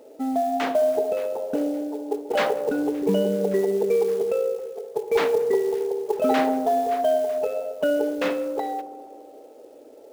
Cminor ballad (80pbm)
ballad, loop, loopable, melody, piano, sample